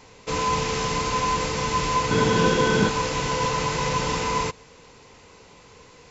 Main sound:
valve